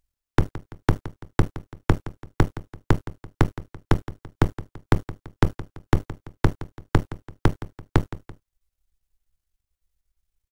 Drum Loop Solo Kick - 119 Bpm
119, bpm, drum, kick, loop, solo